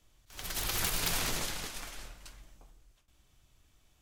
Umbrella shake1
Sound of ubrella shaking
noises, egoless, sounds, umbrella, vol, 0, natural